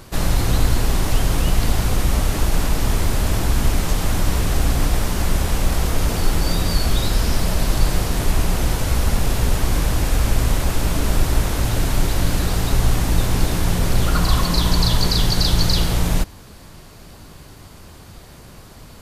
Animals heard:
American Goldfinch, Black-throated Green Warbler, Ovenbird, Wild Turkey